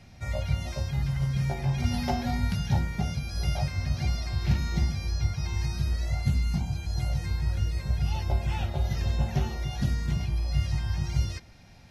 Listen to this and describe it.
Bagpipers playing at an outdoor Irish festival
St-Patricks-Day, Bagpipes, music